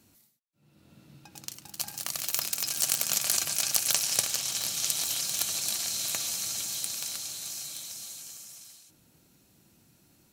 Sizzle / Acid Burn
A compliation of mono recordings of a pipette of water being squirted onto a hot frying pan.
Various intensities.
Recorded for use as flesh-burning sound in short film.
Rode NTG2 > FEL 3.5 - DX Stereo preamp > Edirol R-09
hiss, acid, hot, burn, scorch, fizz, water, bubbling